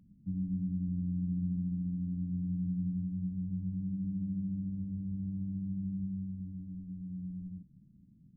drone made from a recorded acoustic guitar. two octaves lower.
approximately 90 BPM (or 120/180 BPM)...
simple pattern but now its more dark and sinister...
manipulation, guitar